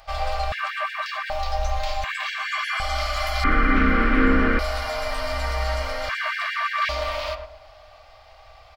Made with reason + absynth mastered and mixed in Audition.Tried to make a unique heavenly sound so... enjoy :]
angel, vocal, synth, cinematic, trip, hell, female, demon, pad, ambience, chord, heaven, ghost